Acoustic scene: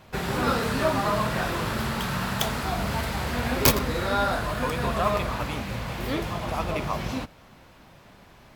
restaurant